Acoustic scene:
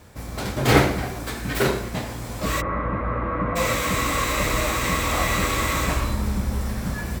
cafe